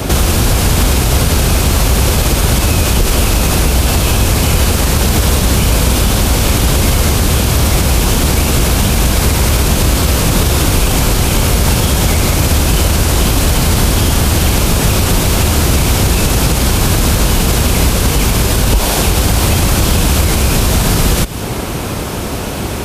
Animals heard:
American Robin